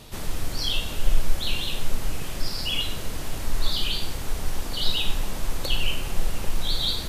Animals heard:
Red-eyed Vireo